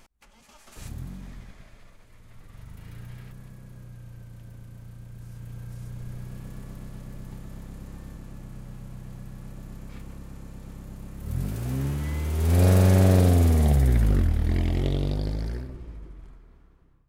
Auto motor arrancar/car start engine
Arranque de un auto Neón customizado
drive, motor, car, auto, engine, vehicle, start, automobile, arrancar